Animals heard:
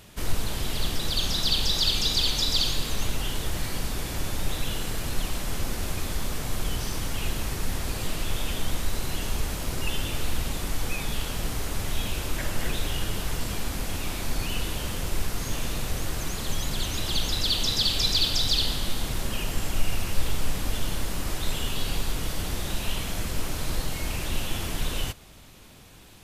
Black-and-white Warbler, Eastern Wood pewee, Ovenbird, Red-eyed Vireo